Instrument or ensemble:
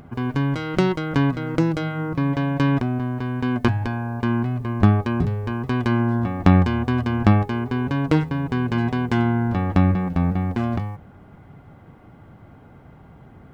acoustic guitar